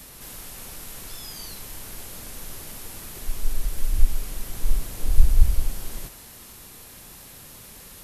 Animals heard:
Hawaii Amakihi